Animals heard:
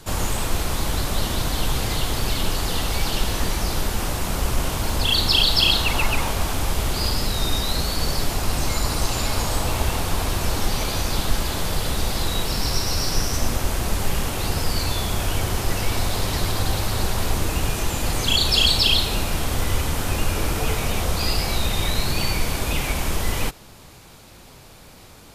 American Robin, Black-throated Blue Warbler, Blackburnian Warbler, Chestnut-sided Warbler, Eastern Wood pewee, Mourning Warbler, Ovenbird, Pine Warbler